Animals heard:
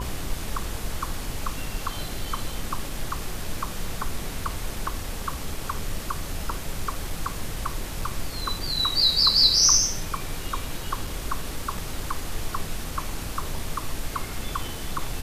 Black-throated Blue Warbler, Eastern Chipmunk, Hermit Thrush